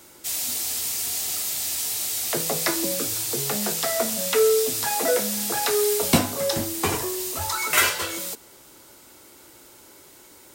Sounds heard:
cutlery dishes, phone ringing, running water